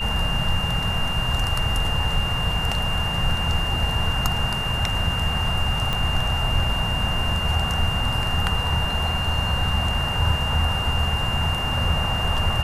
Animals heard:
Song Sparrow